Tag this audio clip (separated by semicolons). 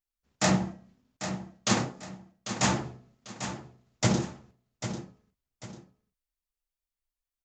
footstep; shoes; walk; metal; step; floor; foot